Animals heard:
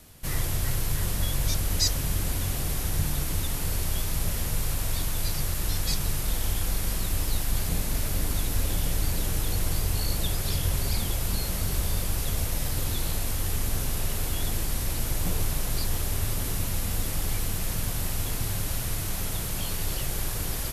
Eurasian Skylark, Hawaii Amakihi